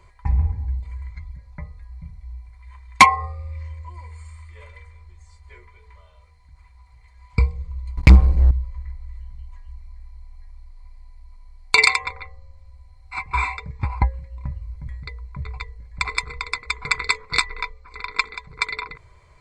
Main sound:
speech